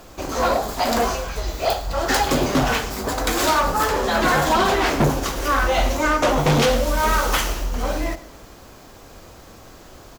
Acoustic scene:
crowded indoor